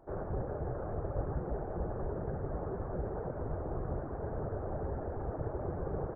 underwater loop1
A watery rumble, made using roughly the same process as ambient_loop2 but with more editing.
water, loop, rumble, underwater, ambient